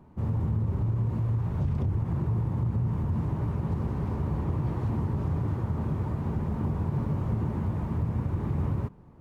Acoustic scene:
car